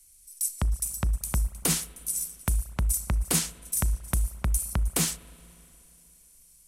Dubstep loop 145BPM
hat, hi, 145, drums, hihats, kicks, drumstep, snares, dnb, drumnbass, bpm, drumandbass, dubstep